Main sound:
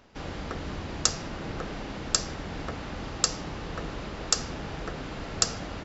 valve